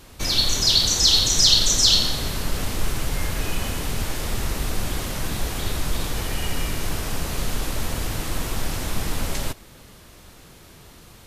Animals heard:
Ovenbird, Wood Thrush